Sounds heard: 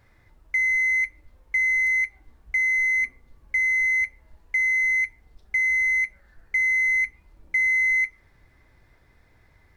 alarm